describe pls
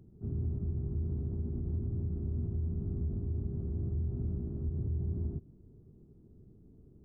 industrial hums factory water treatment plant drone highcut
drone, factory, hums, industrial, plant, treatment, water